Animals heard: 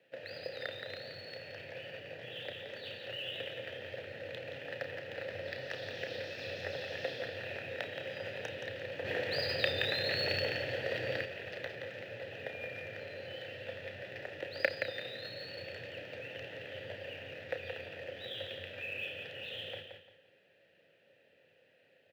Eastern Wood pewee, Hermit Thrush, Ovenbird, Scarlet Tanager